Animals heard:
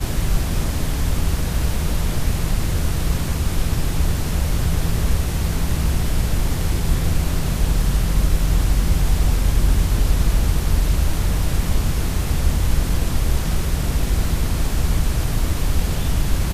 Blue-headed Vireo